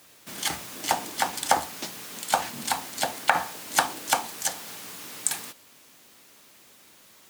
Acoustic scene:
kitchen